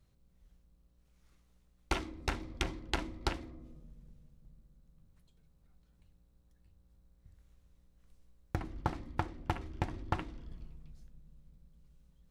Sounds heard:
knock, door, domestic sounds and home sounds